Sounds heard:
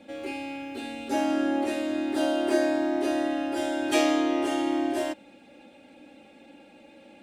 harp, musical instrument, music